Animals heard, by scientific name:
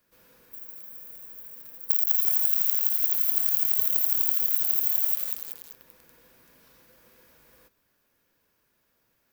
Poecilimon ebneri